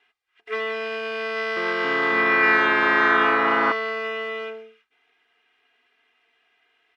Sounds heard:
wind instrument and woodwind instrument, musical instrument, music